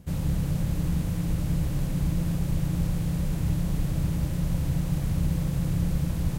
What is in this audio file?
Front recording of surround room tone recording.